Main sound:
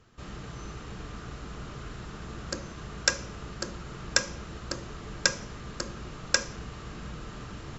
valve